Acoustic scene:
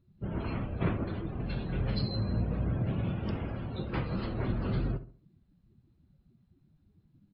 bus